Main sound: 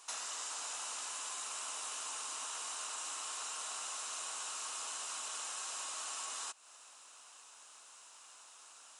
vacuum cleaner